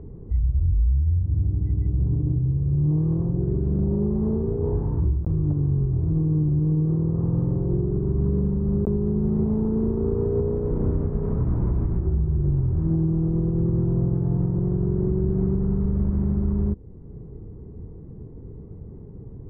Sound of a Mustang GT500. Recorded on the Roland R4 PRO with Sennheiser MKH60.
car, drive, engine, fast, GT500, mkh60, mustang, passing-by, starting, stopping